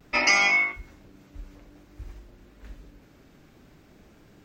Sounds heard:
footsteps, phone ringing